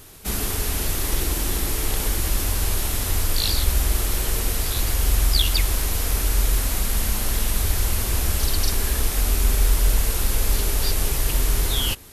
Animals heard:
Eurasian Skylark, Hawaii Amakihi